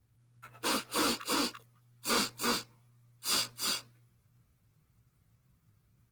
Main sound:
sniff